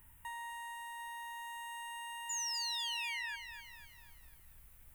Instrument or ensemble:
accordion